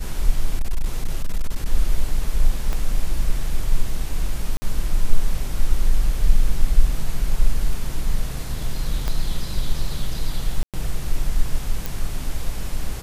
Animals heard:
Ovenbird